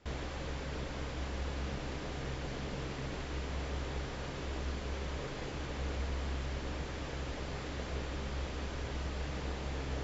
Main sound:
fan